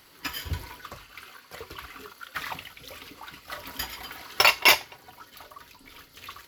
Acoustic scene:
kitchen